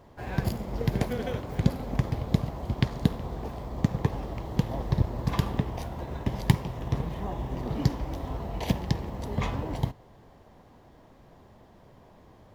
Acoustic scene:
park